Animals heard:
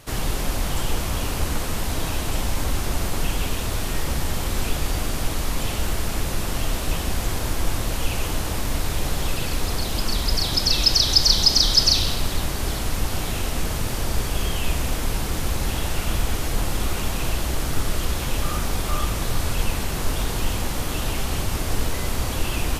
Common Raven, Ovenbird, Red-eyed Vireo